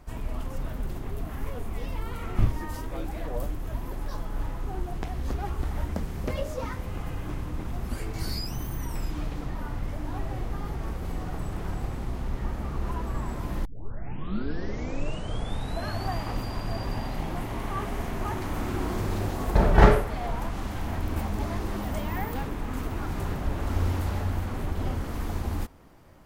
Walking around on Canal St.